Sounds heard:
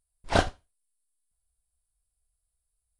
dog, domestic animals and pets, animal